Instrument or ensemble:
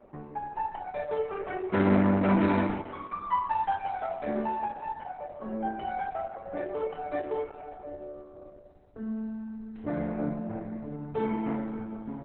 solo piano